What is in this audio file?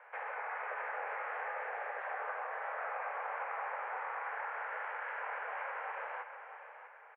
08 - frequency shifter (-1.5kHz)
7th step of sound design in Ableton. Added Ableton's frequency shifter.
freaky, weird